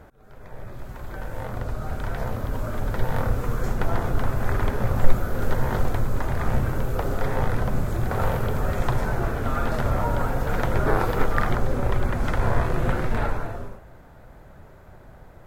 Berlin Metro (Underground) Mechanical Stairs 2008